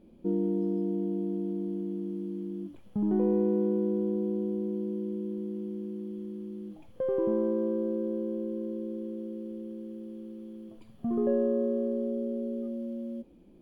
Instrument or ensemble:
electric guitar